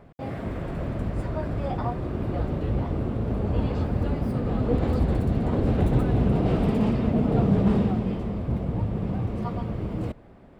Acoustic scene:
subway